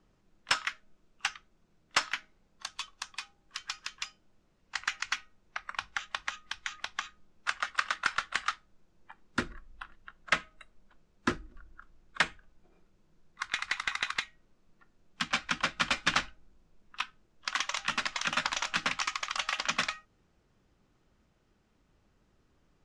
Typewriter typing test (typewriter turned off)
Typing sounds from my IBM Electric Typewriter Model 85 (the model 65 and 95 use the same keyboard module and will sound the same) with the typewriter turned off. I flip both power switches as well as push several non-keyboard buttons before I begin typing. This typewriter uses capacative buckling switches (model F) but with a keyboard assembly more similar to the membrane buckling spring keyboard (model M.)
keyboard, keystroke, mechanical, typewriter, typing, vintage